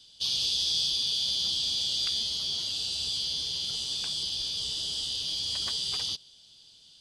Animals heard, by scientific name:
Psaltoda plaga